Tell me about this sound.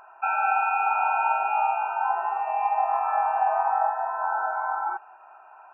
om-mani-padme hum
energy transfer ambient sound effect